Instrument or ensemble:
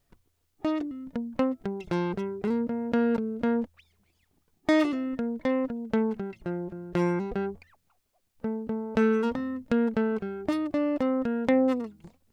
acoustic guitar